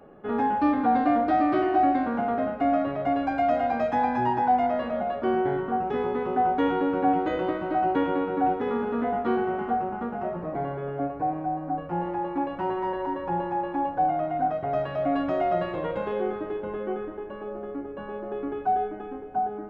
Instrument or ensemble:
solo piano